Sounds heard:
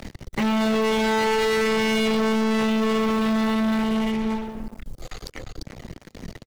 bowed string instrument, musical instrument, music